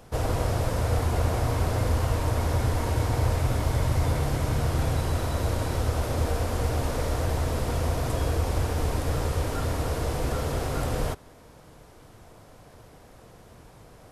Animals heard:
American Crow